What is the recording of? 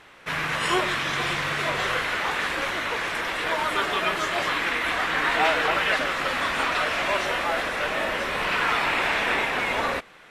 warta river2 280510
28.05.2010: about 23.00. In a park located on the Warta river bank (in the center of Poznan, near of the Sw. Roch bridge). at that moment we have the flood and many, really many people walking along the Warta river banks observing how fast it is overfilling. The sound produced by dozens young people walking, sitting in park benches, drinking beer, smoking joints, talking and watching the Warta river.
night, voices, warta-river, city-park, park-bench, people, open-air-party, youngs, field-recording, flood, poznan, poland